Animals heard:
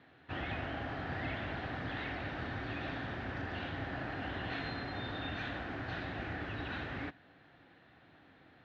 Black-capped Chickadee, Red-eyed Vireo